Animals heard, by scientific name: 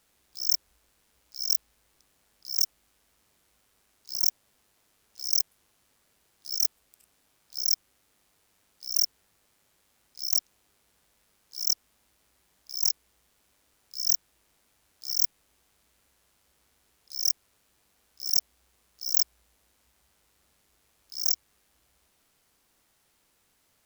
Melanogryllus desertus